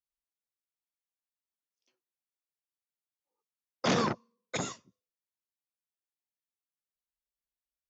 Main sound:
cough